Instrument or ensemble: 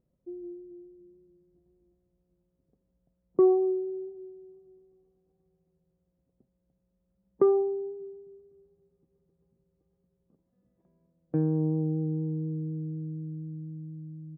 electric guitar